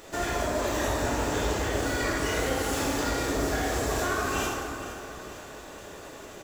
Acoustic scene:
crowded indoor